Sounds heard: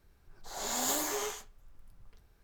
hiss, cat, domestic animals and pets, animal